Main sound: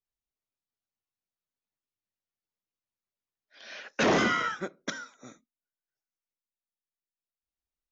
cough